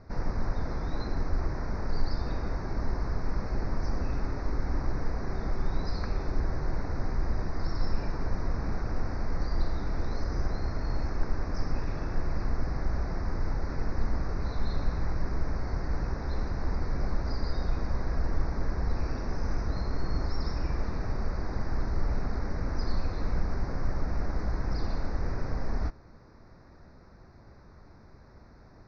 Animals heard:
Black-throated Green Warbler, Eastern Wood pewee, Red-eyed Vireo